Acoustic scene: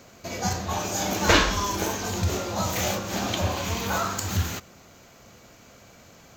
restaurant